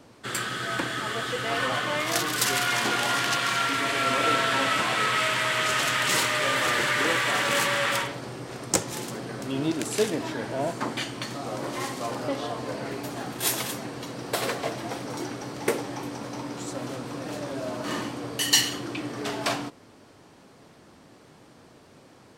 general behind counter
This is a recording of natural sound being the counter at the Folsom St. Coffee Co. in Boulder, Colorado. It includes the room tone, patrons conversing to each other, the baristas taking and preparing orders, and the sounds of university students doing their homework in the background.
shop, coffee, barista, counter